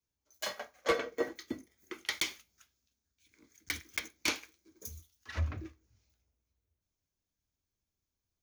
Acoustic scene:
kitchen